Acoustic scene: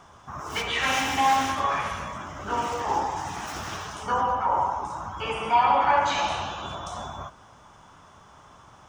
subway station